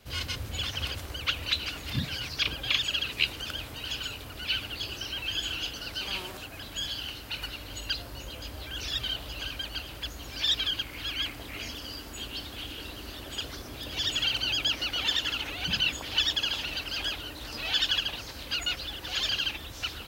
20090628.marsh.ambiance.01
marsh ambiance near Centro de Visitantes Jose Antonio Valverde (Donana, S Spain), with calls from various bird species. Sennheiser MKH60 + MKH30 > Shure FP24 > Edirol R09 recorder, decoded to mid/side stereo with Voxengo free VST plugin
ambiance, field-recording, marsh, nature, south-spain